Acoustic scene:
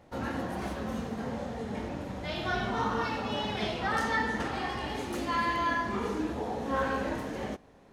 cafe